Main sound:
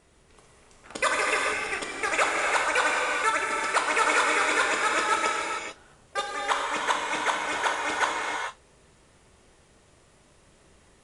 hiccup